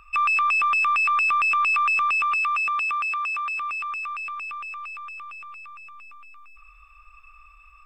Space Beacon 1
A collection of Science Fiction sounds that reflect some of the common areas and periods of the genre. I hope you like these as much as I enjoyed experimenting with them.
Machines, Futuristic, Sci-fi, Alien, Electronic, Spacecraft, Noise, Space, Mechanical